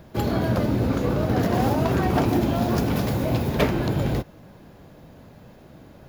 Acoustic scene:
crowded indoor